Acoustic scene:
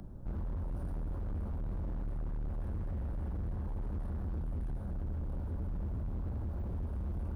car